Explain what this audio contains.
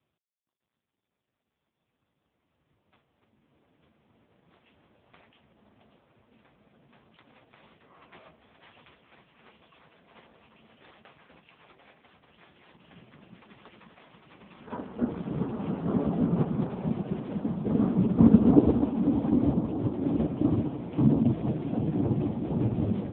Thunder and Rain
Nature, Thunder